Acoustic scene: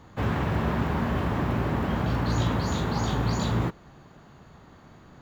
residential area